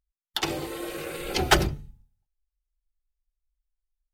A closing cd-player tray.
Recorded with the Fostex FR-2LE and the Rode NTG-3.